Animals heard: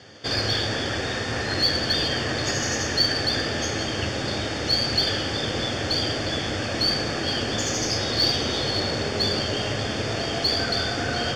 American Crow, American Goldfinch, Black-capped Chickadee, Eastern Wood-Pewee, Pileated Woodpecker